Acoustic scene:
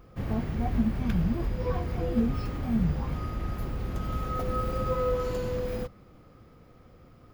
bus